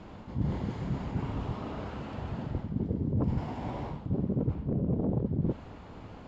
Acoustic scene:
street